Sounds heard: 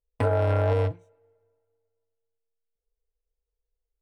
musical instrument, music